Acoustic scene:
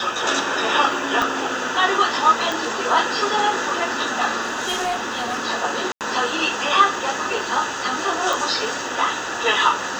bus